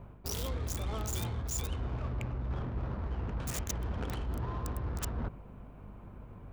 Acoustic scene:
park